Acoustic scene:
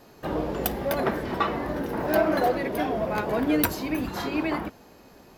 restaurant